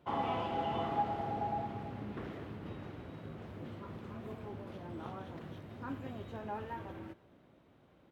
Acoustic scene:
subway station